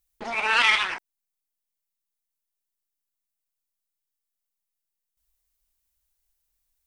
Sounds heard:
meow, cat, domestic animals and pets, animal